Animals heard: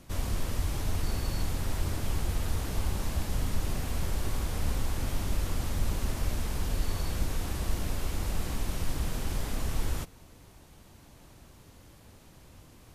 Black-throated Green Warbler